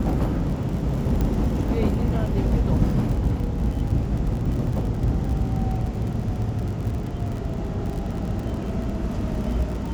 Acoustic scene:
subway